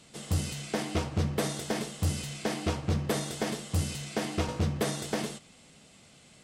drum-loop reconstruct with vst slicex (fl studio) and cut sample final with soundforge 7